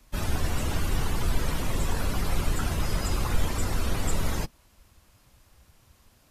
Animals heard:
Black-throated Green Warbler